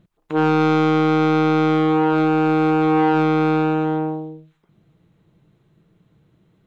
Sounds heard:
wind instrument and woodwind instrument, musical instrument, music